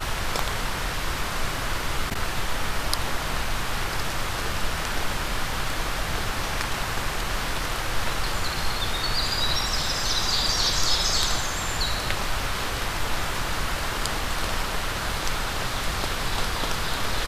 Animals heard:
Ovenbird, Winter Wren